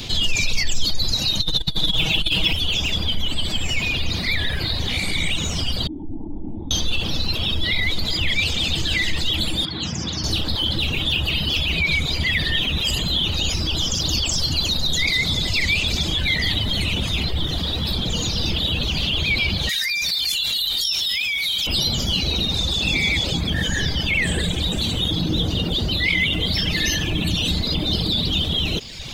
Birds singing at 7 AM on Mexico City. Recorded using an Audio Technica AT2020 microphone facing upwards.